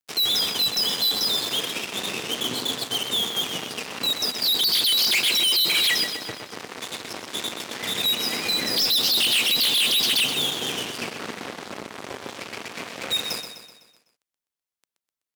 SE ATMO birds meadow distant people
ambience, atmosphere, birds, field-recording, meadow